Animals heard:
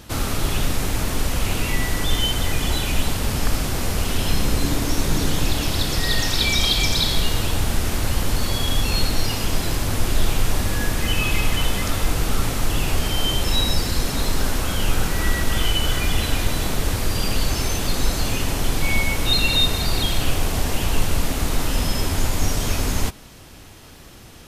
American Crow, Hermit Thrush, Ovenbird, Red-eyed Vireo